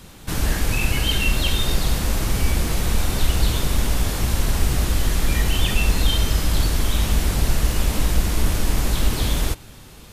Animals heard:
Blue-headed Vireo, Swainson's Thrush